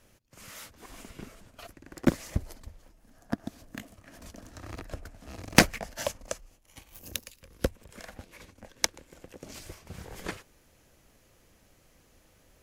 Handling and opening a box from Amazon
Handling and opening a medium-sized Amazon box. Ripping the package open after shaking it. Pulling out the plastic air pouches and multiple small products from the box. Rustling items around. Setting items down on a desk. Throwing the box.
Recorded in my studio on a Neumann TLM 103 microphone.
amazon, handle, opening, packaging, plastic, shake, squish, ziplock